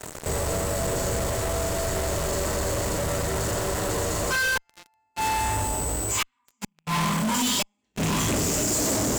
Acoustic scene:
elevator